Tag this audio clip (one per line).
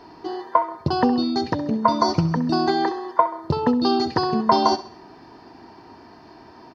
91-bpm
beat
drum-loop
drums
funky
guitar
latin
loop
rap
rhythm